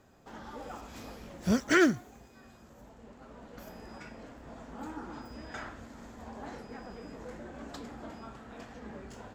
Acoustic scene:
crowded indoor